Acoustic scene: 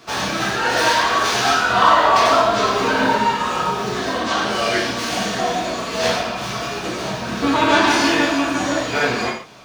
crowded indoor